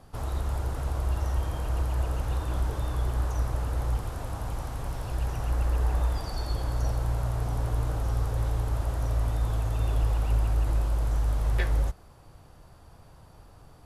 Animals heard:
American Robin, Blue Jay, Eastern Kingbird, Red-winged Blackbird, unidentified bird